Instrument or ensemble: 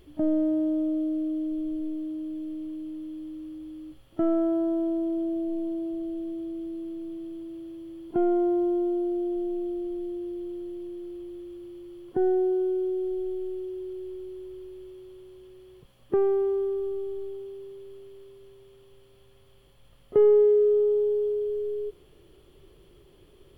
electric guitar